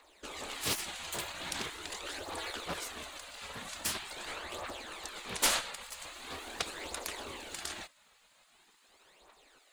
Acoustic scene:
crowded indoor